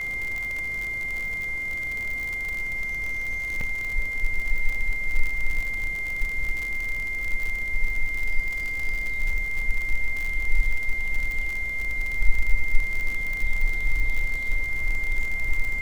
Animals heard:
Black-and-white Warbler, Black-throated Green Warbler, Northern Parula, Ovenbird